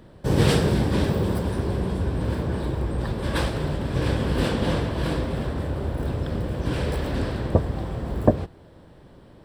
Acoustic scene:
residential area